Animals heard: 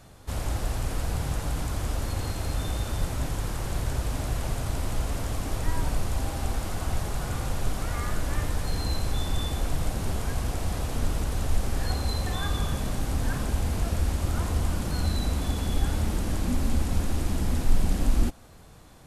Black-capped Chickadee